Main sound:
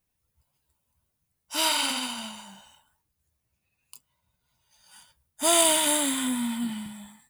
sigh